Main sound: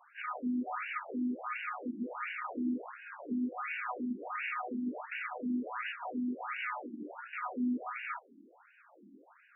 slide rail